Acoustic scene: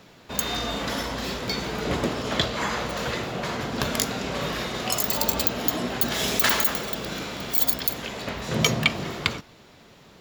restaurant